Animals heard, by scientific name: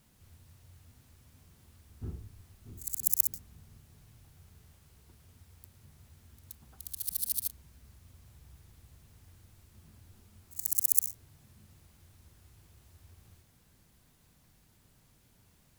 Chrysochraon dispar